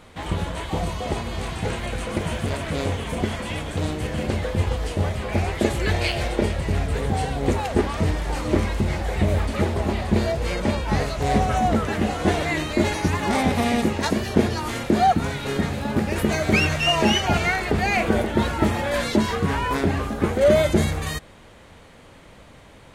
Music Second line parade - brass band - binaural stereo recording DPA4060 NAGRA SD - 2011 11 27 New Orleas
Parade is passing from right/middle to left.